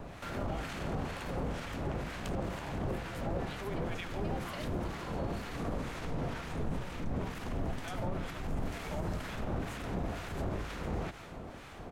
Piccadilly Circus Ambience
General ambience from London´s Piccadilly Circus. Recorded with the Zoom H6´ onboard stereo capsule.
ambience, Britain, Circus, city, England, field-recording, London, Piccadilly, UK, United-Kingdom, Zoom